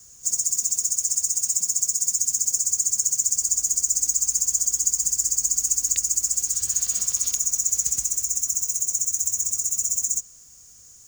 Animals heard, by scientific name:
Tettigonia viridissima